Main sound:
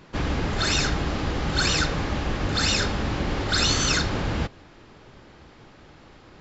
slide rail